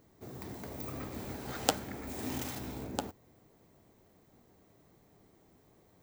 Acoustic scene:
elevator